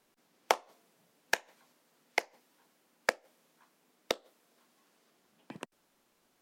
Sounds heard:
clapping, hands